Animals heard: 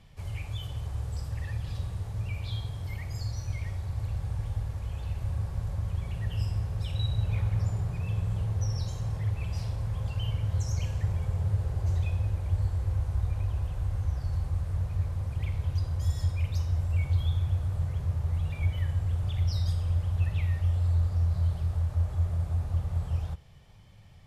Gray Catbird